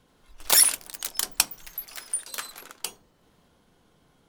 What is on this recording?
Crushing an aluminum can in the backyard with our can crusher.